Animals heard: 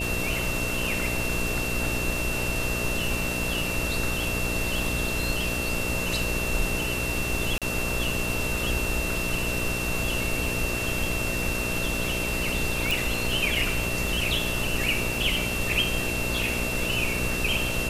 American Robin, Black-headed Grosbeak